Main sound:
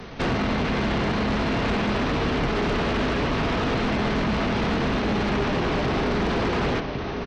slide rail